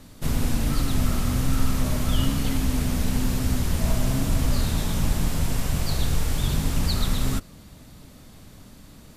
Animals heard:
American Crow, American Goldfinch, Blue-headed Vireo